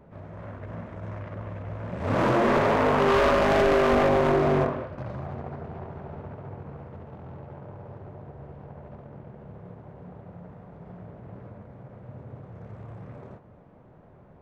Top Fuel Complete Run Inc Burn Outs 2 - Santa Pod (B)
Recorded using a Sony PCM-D50 at Santa Pod raceway in the UK.
Drag-Racing, Dragster, Engine, Motor-Racing, Race